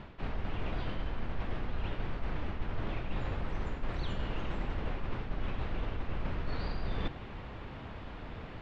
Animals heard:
Blackburnian Warbler, Blue-headed Vireo, Eastern Wood pewee, Red-eyed Vireo